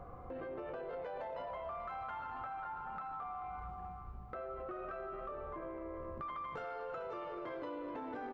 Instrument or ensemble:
solo piano